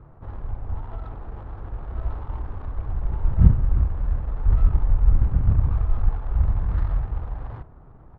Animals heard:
Canada Goose